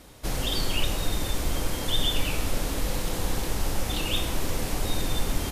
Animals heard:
Black-capped Chickadee, Red-eyed Vireo